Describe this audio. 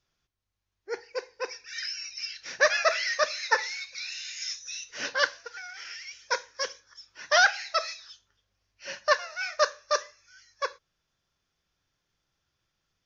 hard or stupid laughing but real
laugh, laughing, laughter